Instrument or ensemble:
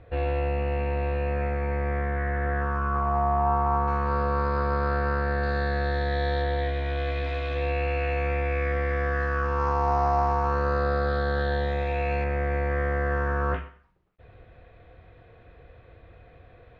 didgeridoo